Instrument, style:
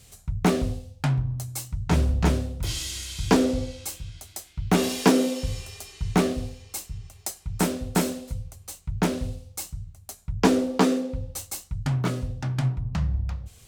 drum kit, neworleans